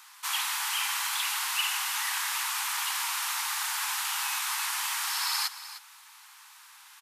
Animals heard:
Black-headed Grosbeak, Hermit Warbler, Orange-crowned Warbler